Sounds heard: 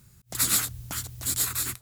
writing, domestic sounds and home sounds